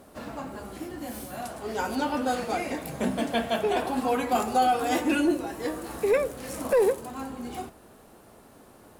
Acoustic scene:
cafe